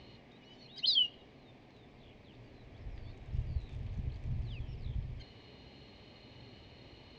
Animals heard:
Eurasian Skylark, Hawaii Amakihi